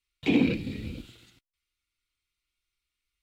nice non-musical crash, probably something falling in a restaurant, but sounds like foley!
crash, tumble